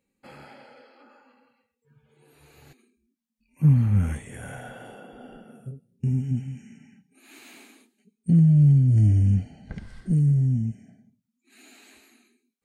Human male huggin himself. Sounds of pleasure and delight.
male, hum